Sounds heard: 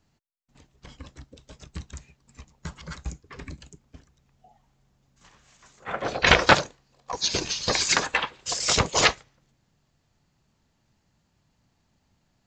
keyboard typing